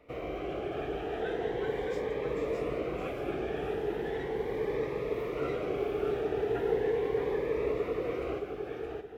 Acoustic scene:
subway